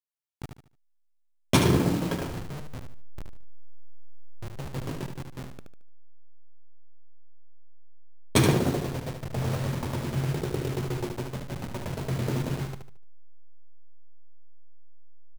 Bol lancé et qui roule sur bois
A bowl throw on a wood floor, and roll on the floor
Un bol lancé sur un parquet en bois qui y roule ensuite
Recorded with a ZOOM H2N - Cleaned
bol, lancer, choc, wood, roule, bowl, vaiselle, roll, sol, throw, bois, floor